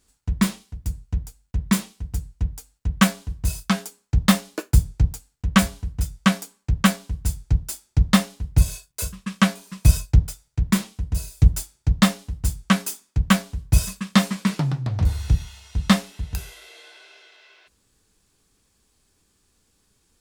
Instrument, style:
drum kit, rock